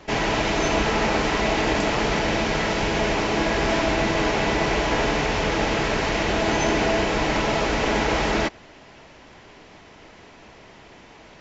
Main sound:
fan